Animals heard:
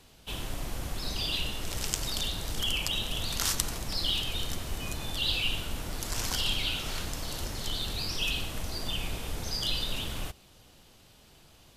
Red-eyed Vireo, Wood Thrush